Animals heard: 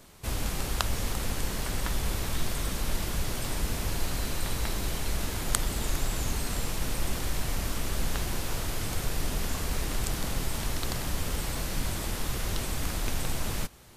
Black-and-white Warbler, Winter Wren